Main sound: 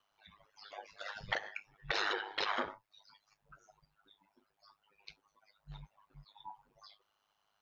cough